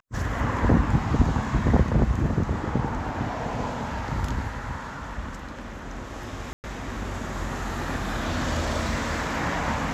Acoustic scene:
street